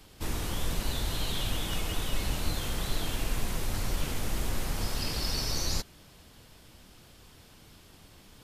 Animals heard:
Chestnut-sided Warbler, Veery